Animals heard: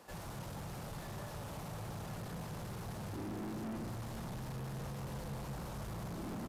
Blue Jay